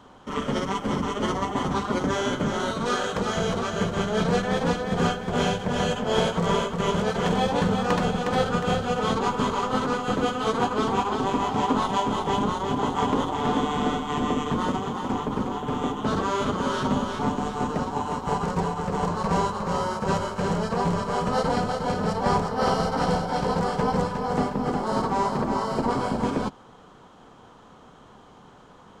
Evening entertainment aboard starship Enterprise. Drum and mouth harmonica.
Space, music, spaceship, entertainment, Enterprise